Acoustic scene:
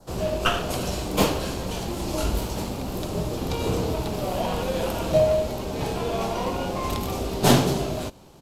restaurant